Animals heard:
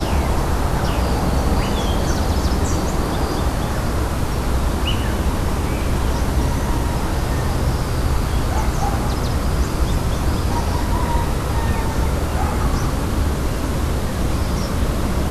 Melodious Blackbird, Squirrel Cuckoo